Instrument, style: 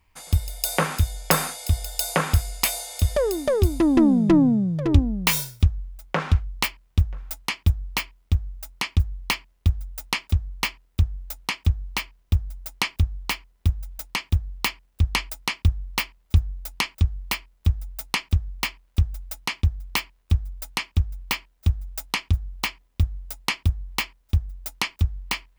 drum kit, latin